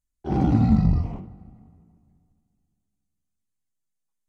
I growled into a mic, then simply lowered the pitch using Audacity.